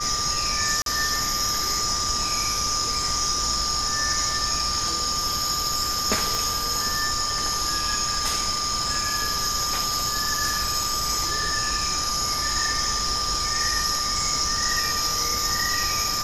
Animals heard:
Amazonian Motmot, Hauxwell's Thrush, Little Tinamou, Plain-winged Antshrike